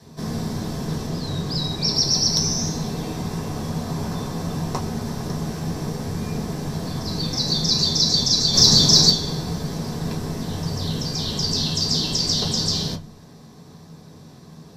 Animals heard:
Black-throated Blue Warbler, Hermit Thrush, Ovenbird